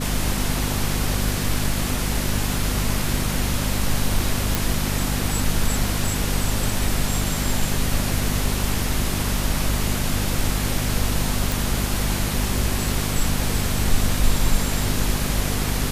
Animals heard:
Golden-crowned Kinglet